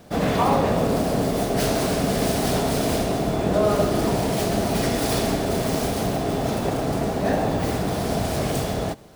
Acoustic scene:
subway station